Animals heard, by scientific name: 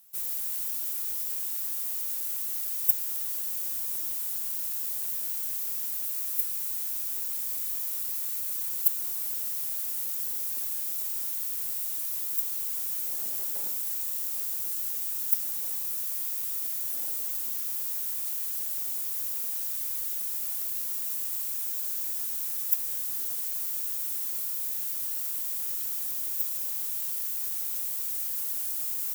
Poecilimon affinis